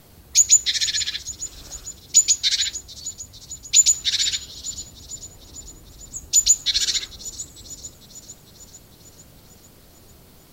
Meise in nahem Strauch zwitschert herum.
Chickadee singing in the woods